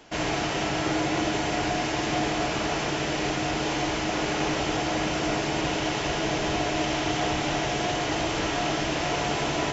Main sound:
fan